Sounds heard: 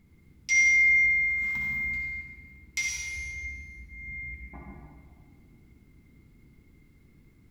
phone ringing